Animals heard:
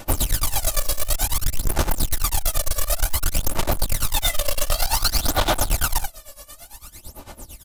Mourning Warbler, Wood Thrush